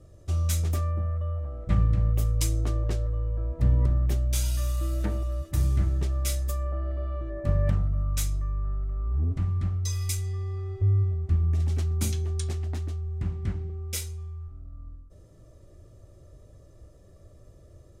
A loop culled from an unfinished song, recorded in early 2011.